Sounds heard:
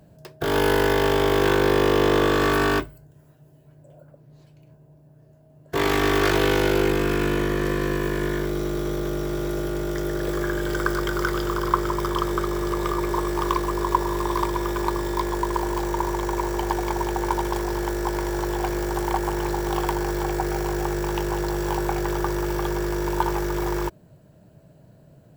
coffee machine